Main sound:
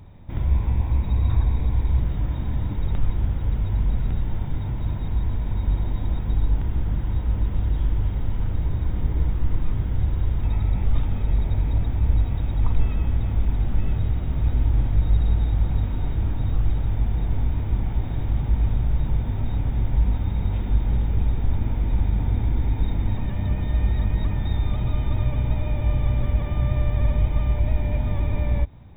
mosquito